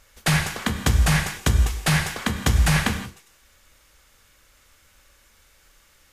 Another of my beats. Made in FL studio, using mostly Breakbeat Paradise.